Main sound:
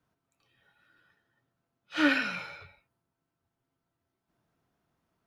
sigh